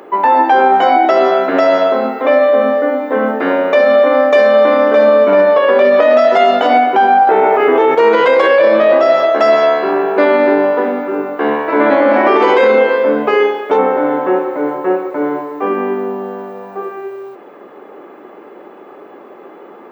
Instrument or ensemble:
solo piano